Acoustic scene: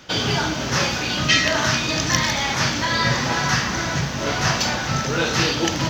crowded indoor